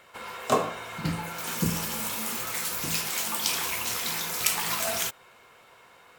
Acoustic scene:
restroom